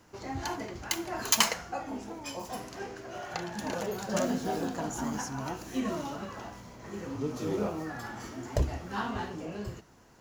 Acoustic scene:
crowded indoor